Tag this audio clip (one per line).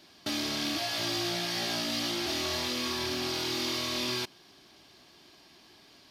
blazin
crushed